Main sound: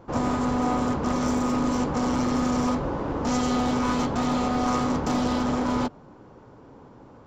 slide rail